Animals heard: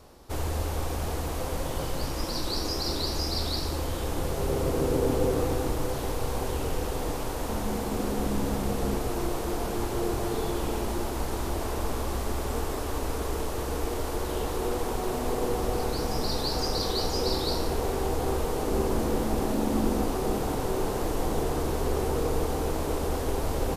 Common Yellowthroat